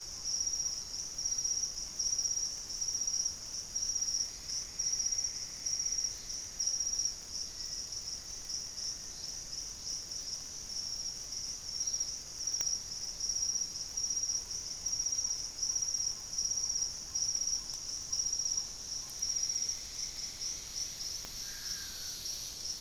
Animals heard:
Black-faced Antthrush, Ferruginous Pygmy-Owl, Golden-green Woodpecker